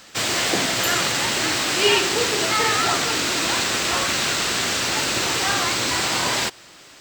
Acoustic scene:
park